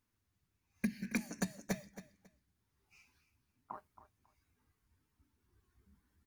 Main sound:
cough